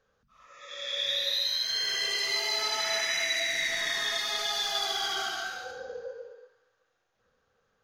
Ghost Scream ver 3
A sound effect for a game that I ended up not making. It's meant to be a spooky scream.